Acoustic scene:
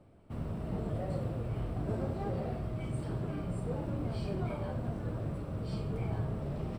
subway